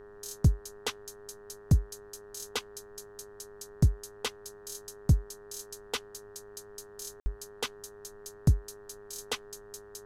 Hip-Hop Drum Loop - 142bpm
Hip-hop drum loop at 142bpm
hat, drum